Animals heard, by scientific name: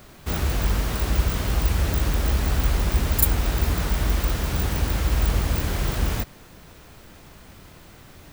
Pholidoptera fallax